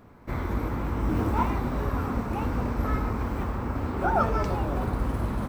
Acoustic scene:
park